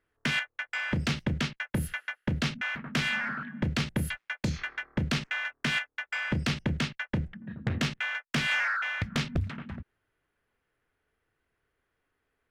abstract-electrofunkbreakbeats 089bpm-cosmos
this pack contain some electrofunk breakbeats sequenced with various drum machines, further processing in editor, tempo (labeled with the file-name) range from 70 to 178 bpm. (acidized wave files)
abstract, beat, breakbeats, dance, distorsion, downbeat, downtempo, drum, drum-machine, electro, elektro, experiment, filter, funk, hard, heavy, loop, percussion, phad, reverb, rhytyhm, slow, soundesign, syncopate, techno